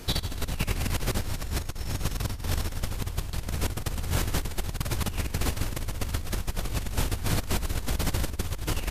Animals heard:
Brown Creeper, Ovenbird, Veery